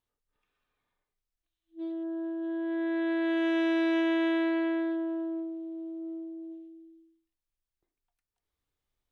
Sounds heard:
wind instrument and woodwind instrument, musical instrument, music